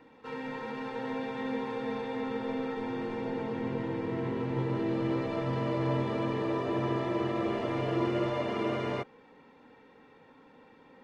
The Ancient Manuscripts
This is a short stab of music that I think sounds a bit like the shimmering strings often found at the edges of an Elder Scrolls background theme. I would try to compose more but I don't have that kind of talent of really know what I'm doing.
ambience, atmosphere, atmospheric, background, drama, Elder-Scrolls, film, game, game-music, incidental-music, moody, Morrowind, music, Oblivion, roleplaying, rpg, Skyrim, theme, videogame